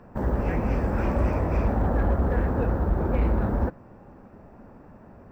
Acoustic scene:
park